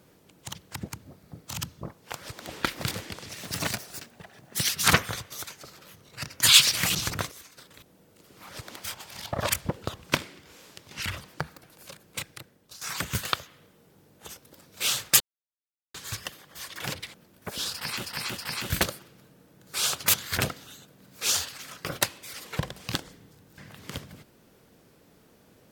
book browsing02
Foley sounds of book browsing recorded in room
includes
- random browsing
- single pages turn
- random browsing
recorder: Tascam HD-P2
mic: Rode NTG-2
processing: none
Book, browsing, flip, read, reading